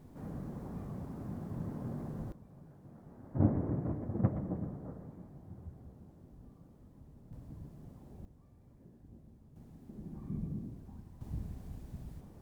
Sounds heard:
thunder, thunderstorm